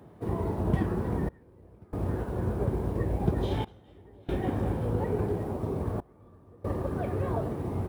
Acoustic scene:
residential area